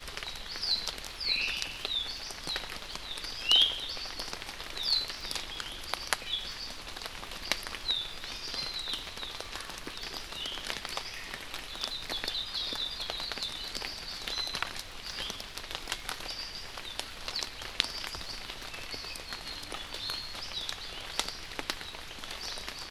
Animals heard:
Hawaii Akepa, Hawaii Amakihi, Iiwi, Omao